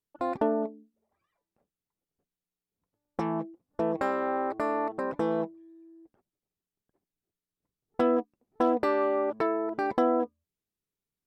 slightly distorted blues guitar 12 bar